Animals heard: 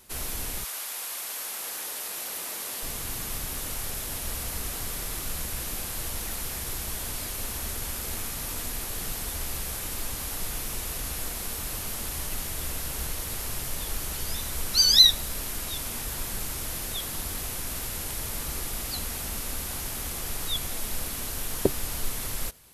Hawaii Amakihi, House Finch